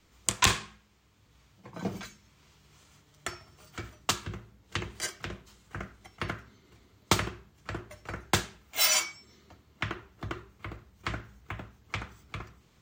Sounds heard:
cutlery dishes